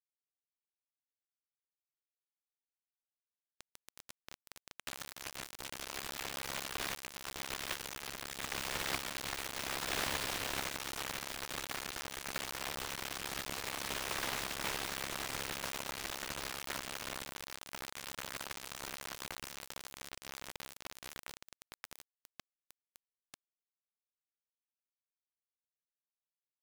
za bramka auta noc 280609
taxicabs passing by; the street (Za Bramka) has a cobbled surface. night 28.06.09/Poznan/Poland